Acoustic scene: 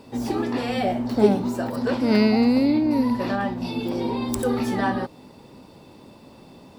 cafe